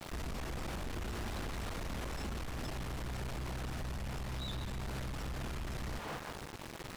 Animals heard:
Blue-headed Vireo